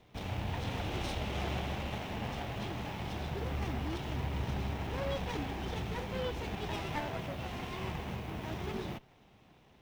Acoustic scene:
residential area